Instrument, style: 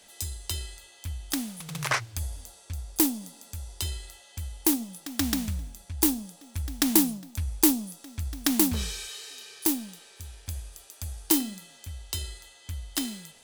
drum kit, blues